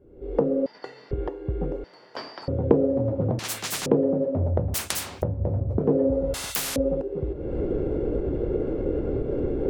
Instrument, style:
drum kit, rock